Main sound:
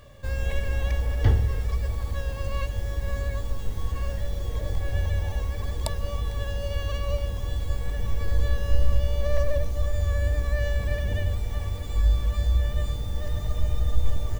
mosquito